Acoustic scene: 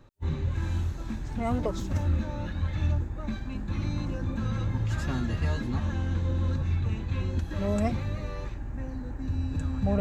car